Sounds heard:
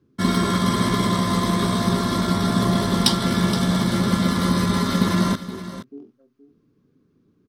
coffee machine